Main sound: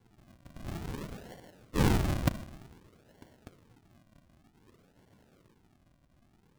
sigh